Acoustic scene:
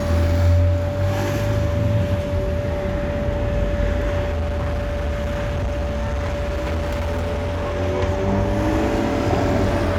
street